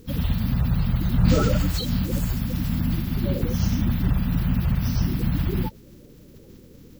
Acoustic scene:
residential area